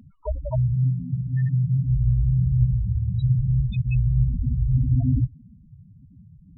Dark Energy build up
A large energy collector that builds up a "dark matter" then fires the weapon
alien, build, cannon, dark, energy, fight, space, up, war